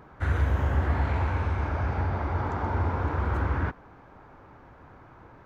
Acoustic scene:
street